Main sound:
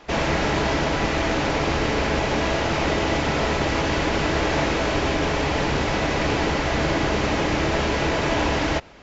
fan